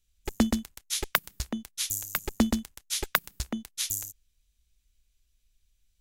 aisha glitch perc 120bpm
Some glitchy percussion I made using Ableton Live.